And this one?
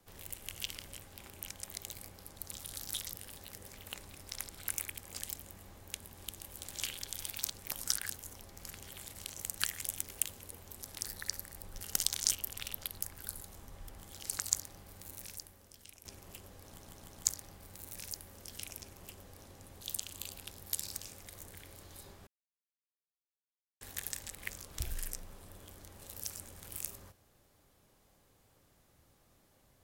Slimy flesh
The sound of kneading a piece of raw meat in my hand. It was gross, but I like the results :)